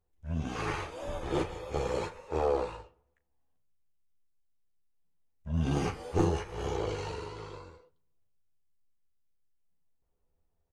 Just laughing in the mic and setting rate to half.
Recorded with Zoom H2. Edited with Audacity.